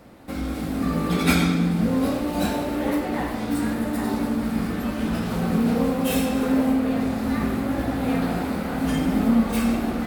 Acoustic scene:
cafe